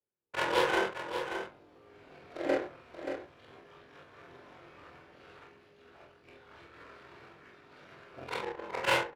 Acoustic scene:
kitchen